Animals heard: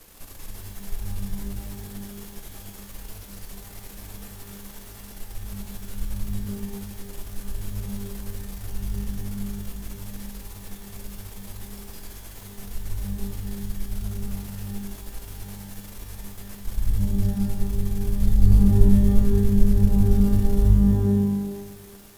Rock Wren